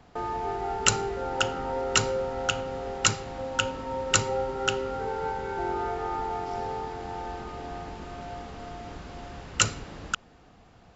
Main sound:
valve